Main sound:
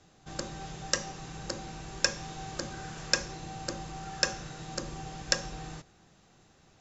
valve